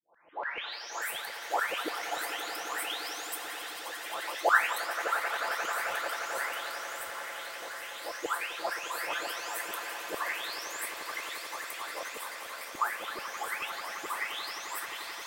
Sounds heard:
footsteps